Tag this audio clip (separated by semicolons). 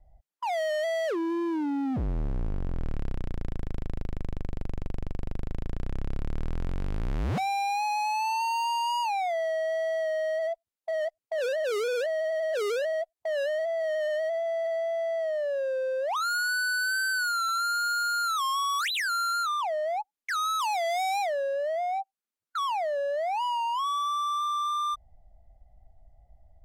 analog; feedback-loop; wave